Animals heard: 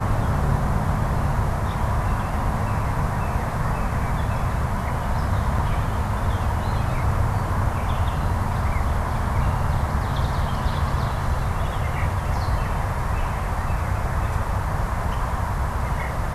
Gray Catbird, Northern Cardinal, Ovenbird